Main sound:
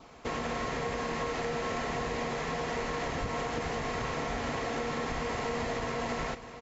fan